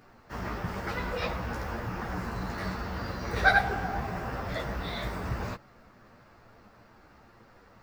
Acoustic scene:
residential area